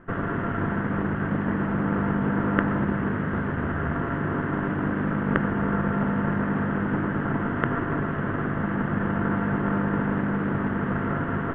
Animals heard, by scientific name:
Leptophyes boscii